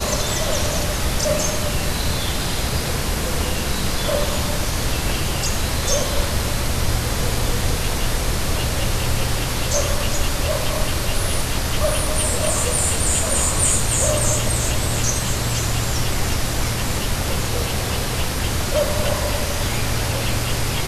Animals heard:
Rufous-capped Warbler, White-eared Ground-Sparrow